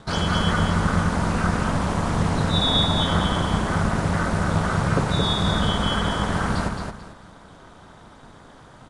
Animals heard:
American Crow, Black-capped Chickadee, Yellow Warbler